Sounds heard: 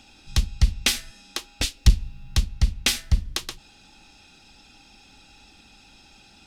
drum kit, percussion, musical instrument, music